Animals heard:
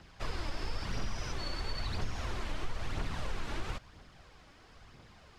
Black-throated Green Warbler